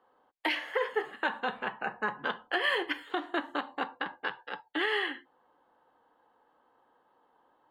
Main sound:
laughter